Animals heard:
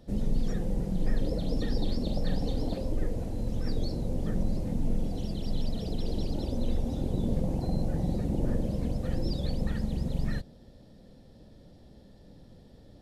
Erckel's Francolin, Hawaii Amakihi, Warbling White-eye